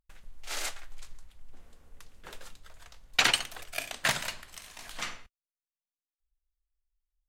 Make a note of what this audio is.
Broken plates
Recorded in an abandoned factory in Dublin.
plate, clang, crash, cutlery, metal